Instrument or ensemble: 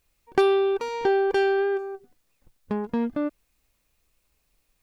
acoustic guitar